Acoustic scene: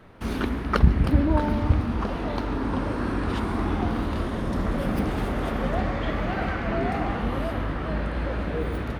street